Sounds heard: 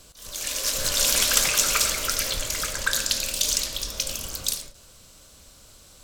sink (filling or washing), domestic sounds and home sounds